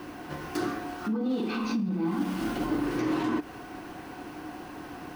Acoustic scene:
elevator